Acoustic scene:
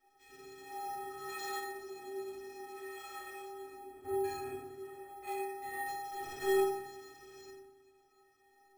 kitchen